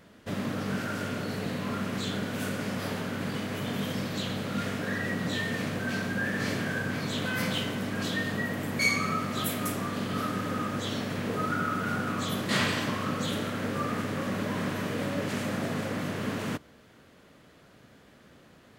a man whistling on a background of street noise, distant traffic rumble
ambiance, canary, whistling